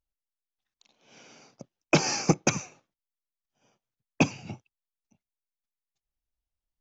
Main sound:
cough